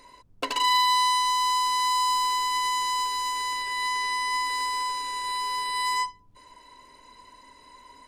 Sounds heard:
bowed string instrument, musical instrument, music